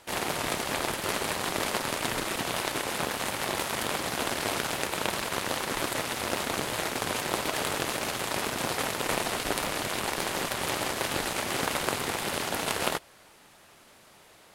Inside a tent with rain (good for loop)
This was recorded during a thunder night in Skradin (Croatia) in September 2014. A friend and I slept in a tent, but I couldn't with the noise that made the rain. So, I decided to record it with my Zoom H4n...
rain, weather, camping, field-recording